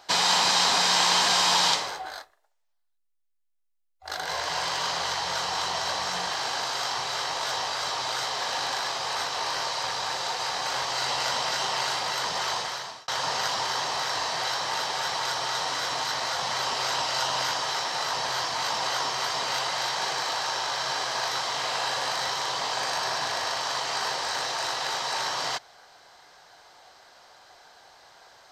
With two different speed settings.